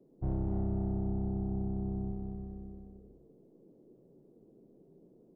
Acid Bass: 110 BPM C2 note, not your typical saw/square basslines. High sweeping filters in parallel Sampled in Ableton using massive, compression using PSP Compressor2 and PSP Warmer. Random presets, and very little other effects used, mostly so this sample can be re-sampled. 110 BPM so it can be pitched up which is usually better then having to pitch samples down.
synth, dub-step, bpm, acid, hardcore, noise, porn-core, glitch-hop, synthesizer, electro, effect, rave, bounce, processed, techno, sound, 808, trance, house, dance, 110, electronic, sub